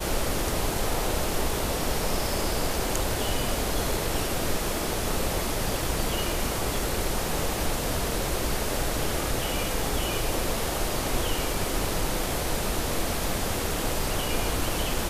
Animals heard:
American Robin, Orange-crowned Warbler